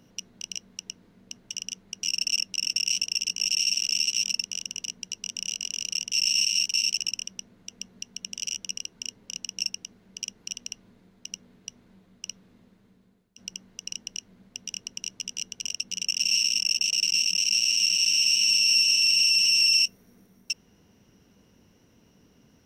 Geiger Tick Erratic
A Geiger counter ticks erratically.
Radiation Detector: Mazur Instruments PRM-9000 (analogue ticking)